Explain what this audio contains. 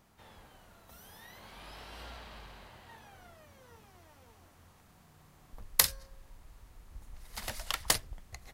Sounds of CD ram on my HP laptop. It is quite broken and sometimes it doesn't work at all. So I inserted some CD's and DVD's and here is the sound.